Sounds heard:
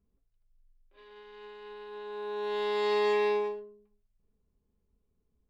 bowed string instrument, musical instrument, music